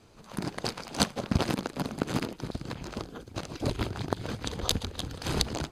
I have recorded a thunderstorm in 2 halves as it approached to Pécel. I used my MyAudio MP4 player.